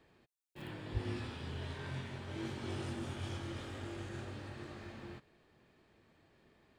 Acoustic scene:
residential area